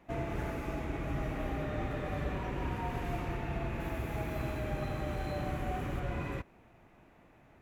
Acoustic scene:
subway